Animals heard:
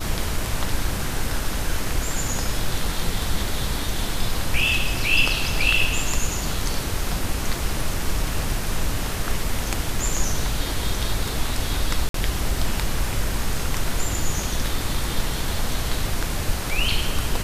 American Crow, Black-capped Chickadee, Great Crested Flycatcher, Ovenbird